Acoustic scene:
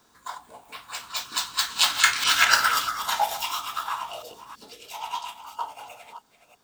restroom